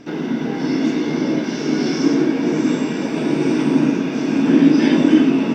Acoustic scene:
subway